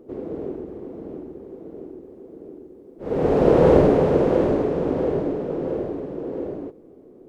Whoosh Epic
This sound reminds me of a Radiohead - Kid A sound effect. Could be used for some whoosh, or desolate planet.
woosh, radiohead, wind, breeze, swoosh, air, epic, planet, space, kid, a, desolate, whoosh, desert, swish, sound, mars, blowing